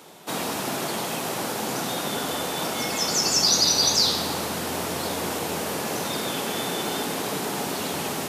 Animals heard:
Black-capped Chickadee, Chestnut-sided Warbler, Eastern Wood pewee, Hermit Thrush, Red-breasted Nuthatch